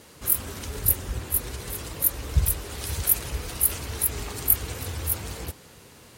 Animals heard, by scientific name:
Pholidoptera griseoaptera